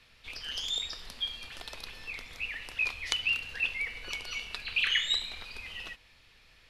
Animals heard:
Apapane, Iiwi, Omao, Red-billed Leiothrix